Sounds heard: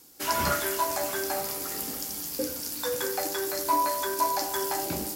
phone ringing, running water, toilet flushing